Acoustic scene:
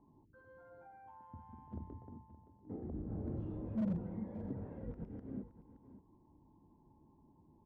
elevator